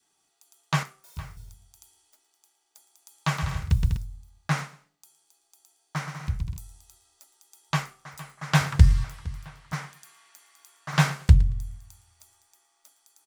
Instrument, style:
drum kit, rock